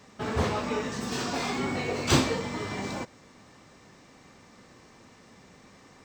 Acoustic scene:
cafe